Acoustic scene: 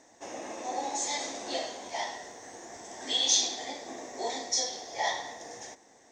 subway